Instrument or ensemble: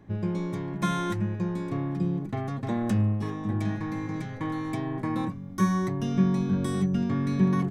acoustic guitar